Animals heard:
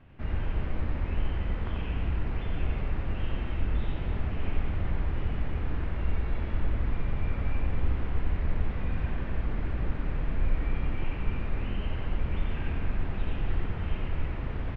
Scarlet Tanager, Tufted Titmouse, Wood Thrush